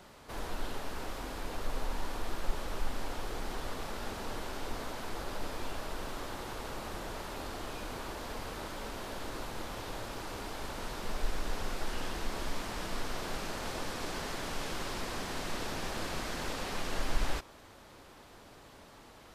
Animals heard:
Red-eyed Vireo